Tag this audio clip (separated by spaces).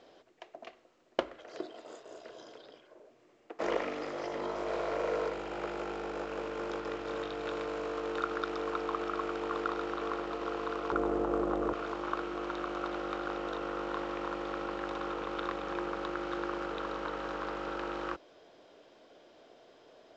brew coffee percolateur